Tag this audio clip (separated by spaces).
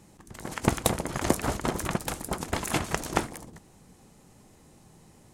Essen Germany January2013 SonicSnaps